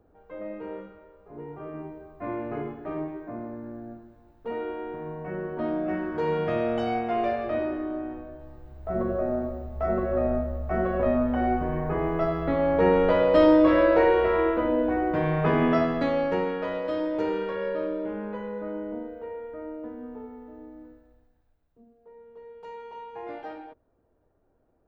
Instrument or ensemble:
solo piano